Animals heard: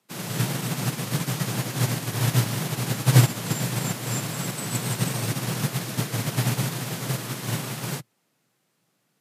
Golden-crowned Kinglet